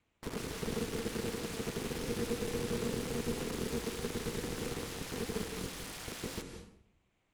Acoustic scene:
residential area